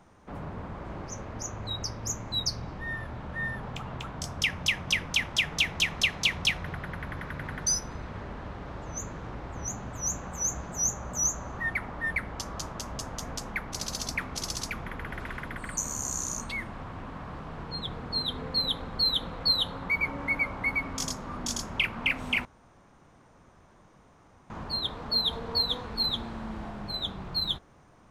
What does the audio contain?
Night Bird Moscow in May_background Skytrain and the road
Bird, City, Moscow, Night, Russia